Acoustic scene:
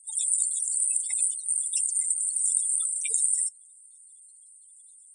kitchen